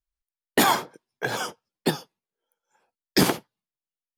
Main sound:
cough